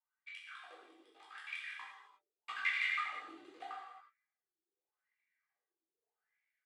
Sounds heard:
keyboard typing